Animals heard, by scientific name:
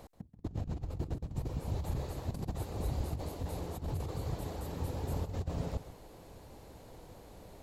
Yoyetta celis